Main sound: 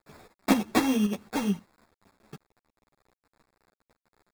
throat clearing